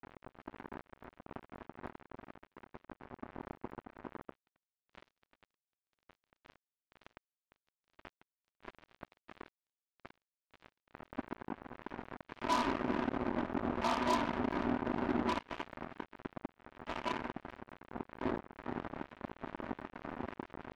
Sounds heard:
keychain, light switch